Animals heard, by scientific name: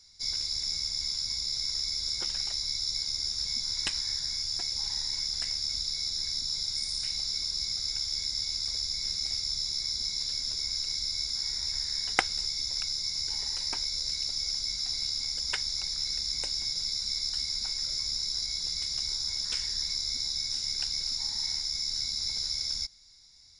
Boana albopunctata